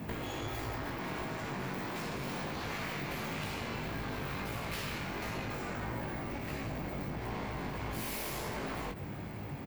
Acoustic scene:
cafe